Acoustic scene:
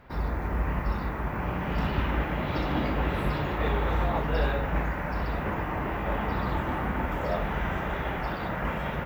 residential area